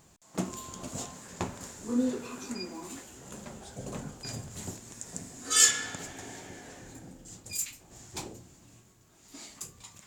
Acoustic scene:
elevator